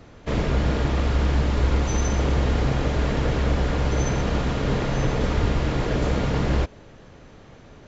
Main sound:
fan